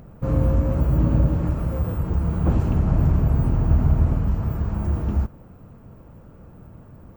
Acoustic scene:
bus